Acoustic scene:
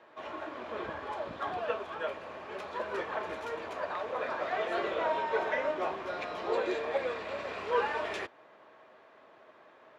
restaurant